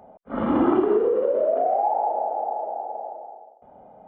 Sounds like a 50's B-Movie of a space ship flying. This is an example of digital signal processing since this was created from recordings of random household objects in a studio.
Spaceship, Sci-Fi, UFO, Flying-Saucer, B-Movie